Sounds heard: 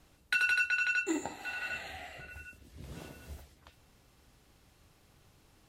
phone ringing